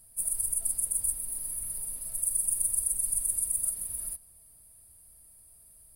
Night ambience with crickets.